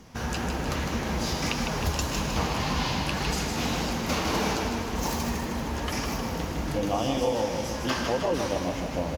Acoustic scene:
restaurant